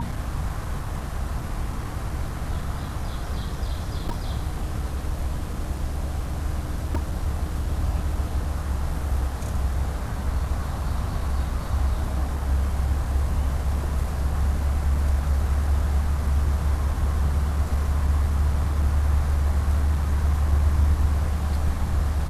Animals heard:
Ovenbird